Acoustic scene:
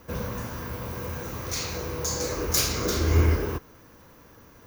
elevator